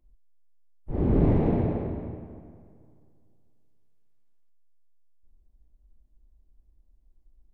evil breath 3
Sound of a large creature breathing, atmospheric.